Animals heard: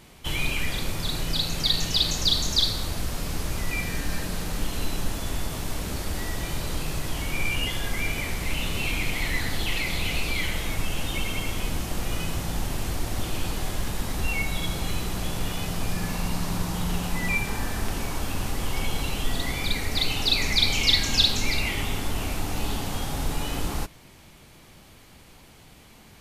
Black-capped Chickadee, Ovenbird, Red-breasted Nuthatch, Rose-breasted Grosbeak, Wood Thrush